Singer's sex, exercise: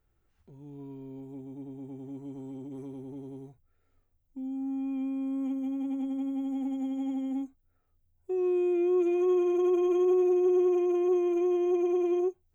male, long tones